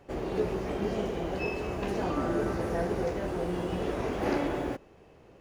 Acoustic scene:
crowded indoor